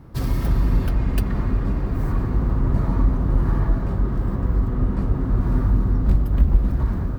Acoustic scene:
car